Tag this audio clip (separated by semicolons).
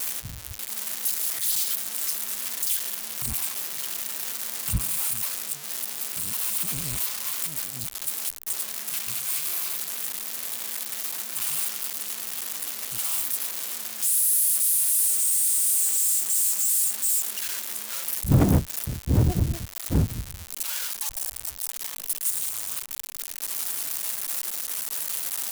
snigger; male; laughter; laugh; titter; snort